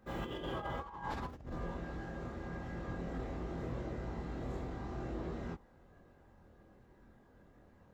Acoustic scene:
subway